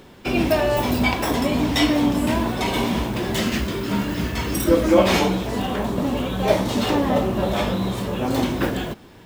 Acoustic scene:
restaurant